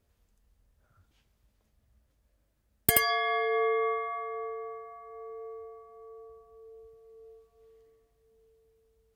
cristal glass copas cristal
Cristal glass against cristal glass
bottle, clink, clinking, cristal, glass, glasses, shards, shatter, smash, tinkling, toast, wine